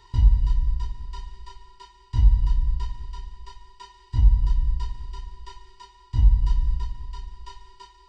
Death Beat 120bpm
A slow industrial sounding beat
Dread, Menacing, Slow